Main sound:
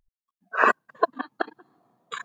laughter